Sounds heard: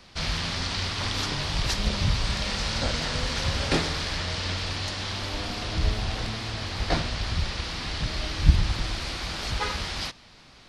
rain, water